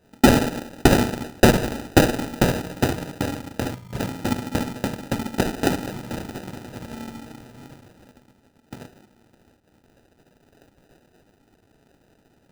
large fitball bouncing along hallway. Audiotechnica BP4025 into Sound Devices Mixpre-3.